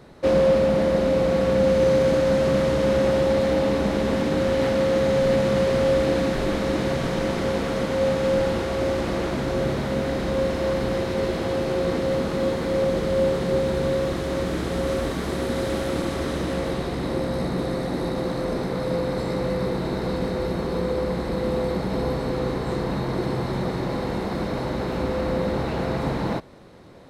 Suburban Residential Weird Heavy Machinery Passing in Background
Garden, Machinery, Residential, Traffic, Unusual